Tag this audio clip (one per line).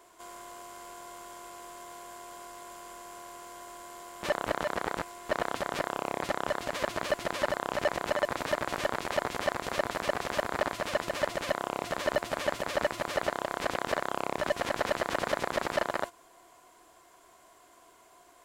buzz
coil
field-recording
pickup
electro
telephone
magnetic
bleep